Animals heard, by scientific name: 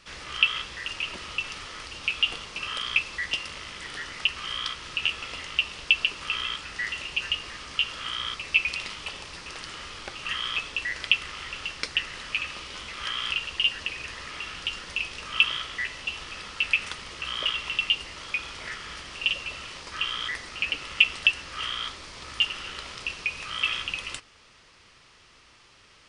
Boana bischoffi, Scinax perereca, Sphaenorhynchus surdus